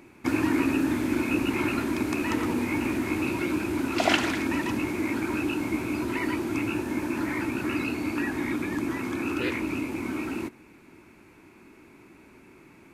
Recorded January 23rd, 2011, just after sunset.